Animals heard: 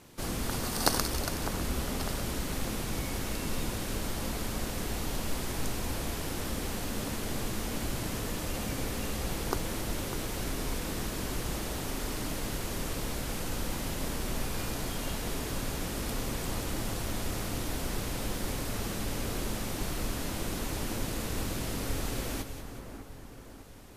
Hermit Thrush